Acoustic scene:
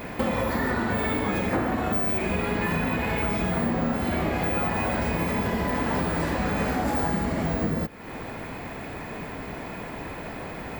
cafe